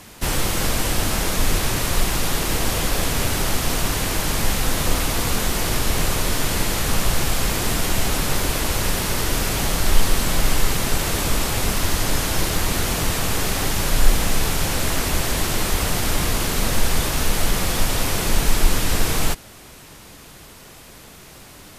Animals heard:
Golden-crowned Kinglet